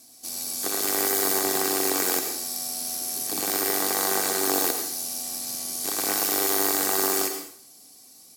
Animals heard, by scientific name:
Roeseliana roeselii